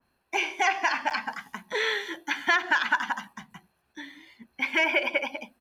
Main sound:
laughter